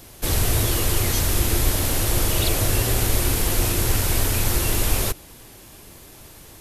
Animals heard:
Hawaii Amakihi, House Finch